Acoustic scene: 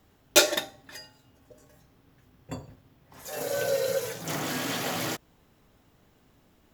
kitchen